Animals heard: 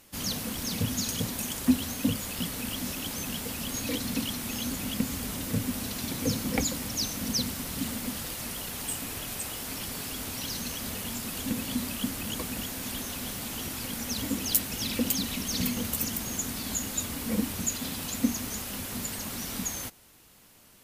Mouse-colored Penduline-Tit, Red-fronted Prinia, Yellow-breasted Apalis